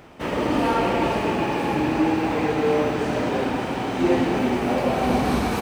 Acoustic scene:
subway station